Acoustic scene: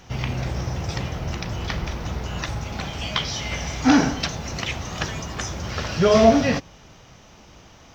residential area